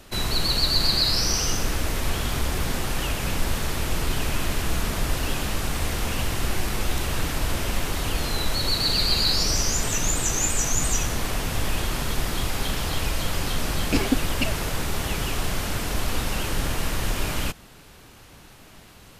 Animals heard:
Black-and-white Warbler, Black-throated Blue Warbler, Ovenbird, Red-eyed Vireo